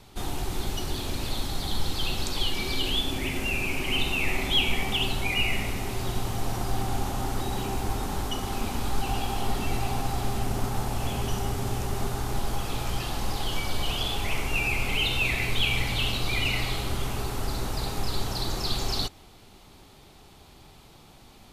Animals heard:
American Robin, Ovenbird, Red-eyed Vireo, Rose-breasted Grosbeak